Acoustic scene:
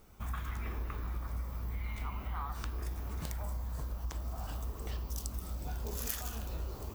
park